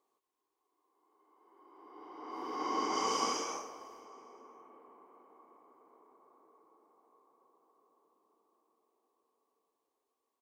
Male creepy blowing.Fade in and tail reverb 1-4(dns,Eq,MS,rvrb)
Otherworldly sound of male breathing. Close and walk-through stereo panorama. My voice was recorded, then processed with noise reduction. The processing includes equalization(remove voice resonances) and impulse reverb (including reverse) with filtering. Enjoy it. If it does not bother you, share links to your work where this sound was used.
Note: audio quality is always better when downloaded.
fx, shadow, effect, swish, suspense, ghost, whoosh, creepy, breathing, eerie, sound, game, sfx, nightmare, scary, male, sound-design, terrifying, dark, sinister, spooky, fear, cinematic, phantom, film, swoosh, thrill, horror, blowing, reverb